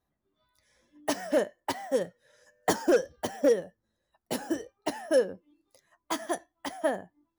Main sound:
cough